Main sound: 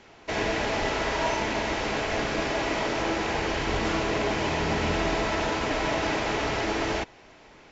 fan